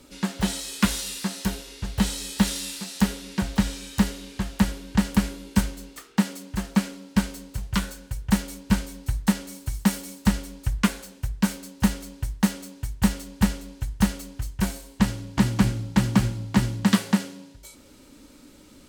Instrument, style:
drum kit, jazz